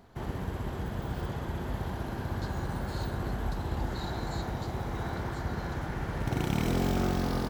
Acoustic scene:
street